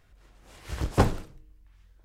bag down 5
Can be used as a body hit possibly.
bag, impact, rucksack, body-hit